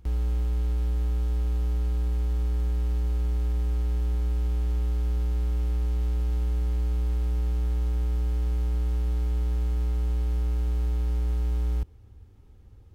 Phone transducer suction cup thing on various places on an alarm clock radio, speakers, desk lamp bulb housing, power plug, etc. Recordings taken while blinking, not blinking, changing radio station, flipping lamp on and off, etc.
buzz, electricity, electro, hum, magnetic, transducer